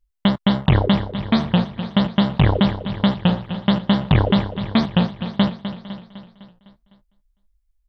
alteredstates funkgoa 1 140bpm
Great for any psy/goa track
Funky, Loop, Psychedelic, Trance